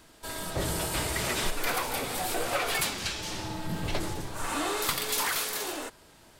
die cut
die, industrial, machine, factory, field-recording, metal, processing
field-recording, machine